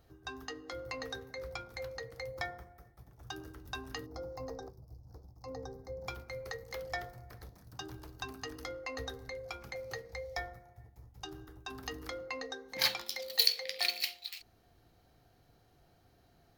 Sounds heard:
keyboard typing, keychain, phone ringing